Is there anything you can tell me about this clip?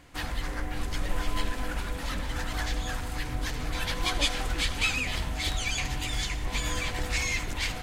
This was recorded near the famous foot-bridge in Luzern in December 2008. The seagulls were being fed and were quite aggressive! I used the M-Audio Mk-II microphone
car-motor, church-bells, city-collage, seagulls, swiss-speaking